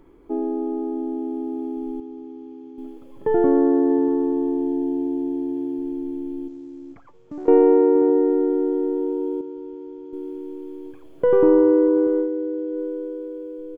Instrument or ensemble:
electric guitar